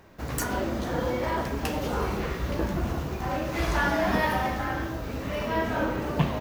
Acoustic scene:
crowded indoor